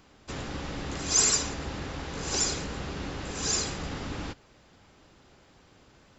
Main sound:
slide rail